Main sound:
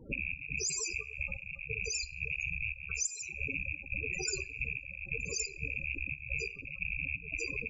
slide rail